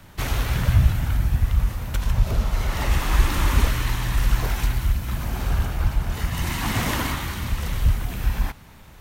Beach Breeze And Waves 2
Recording of waves and gentle breeze at dusk on Alki Beach Park near Seattle, WA. Recording 2.
Gentle, Natural, Nature, Ocean, Sounds